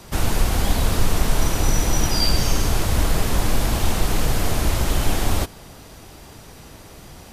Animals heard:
Black-throated Green Warbler